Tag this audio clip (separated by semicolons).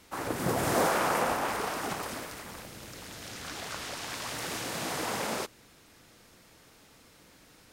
shore; coast; beach; stereo; wave; sea; bird; birdsong; field-recording; seaside; arctic-tern; birds; silence; waves; sand; ocean; nature; line-audio; wind; zoom; surf; ambience; shetland-islands; relax; water; wildlife; coastal